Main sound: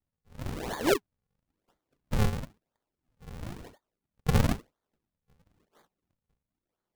sneeze